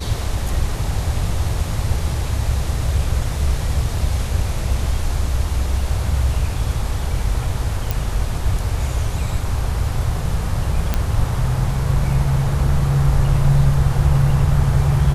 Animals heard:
Ovenbird